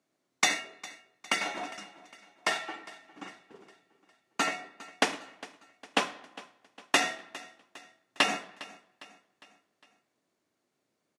large pipe bang
banging on a large pipe in a scene shop